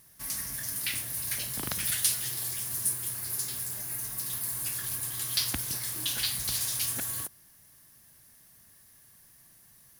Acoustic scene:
restroom